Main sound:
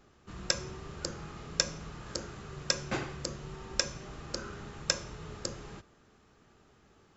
valve